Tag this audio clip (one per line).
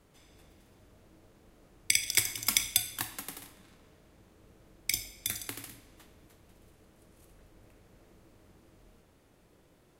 drop
plate
rice